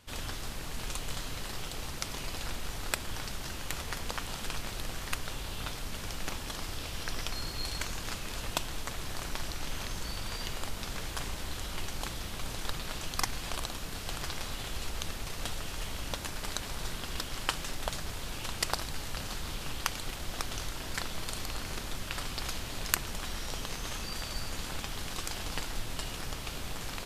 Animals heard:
Black-throated Green Warbler